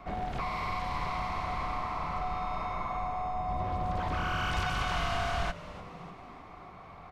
made by supercollider
effect, fx, horror, lovecraft, sound, supercollider